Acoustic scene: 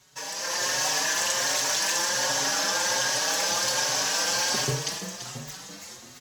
restroom